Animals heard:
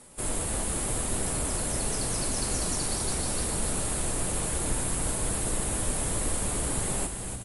Nashville Warbler